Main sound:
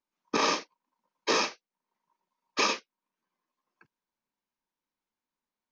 sniff